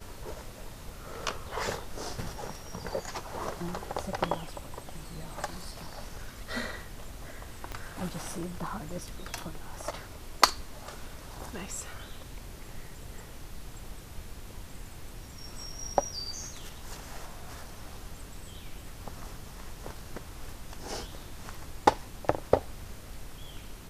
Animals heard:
Black-throated Blue Warbler, Black-throated Green Warbler, Blue-headed Vireo